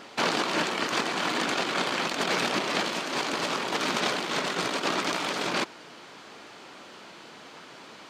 Very Heavy rain from inside my car, recorded with an iphone.
rain, storm